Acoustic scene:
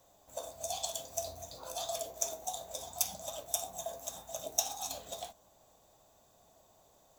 restroom